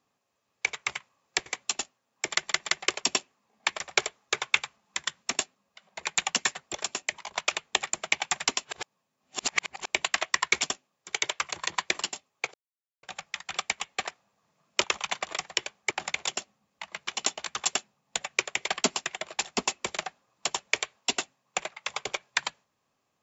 Few (realistic) clicks on a keyboard. Go ahead and do whatever you want with this.
keyboard, type, click, computer, typing, key, keys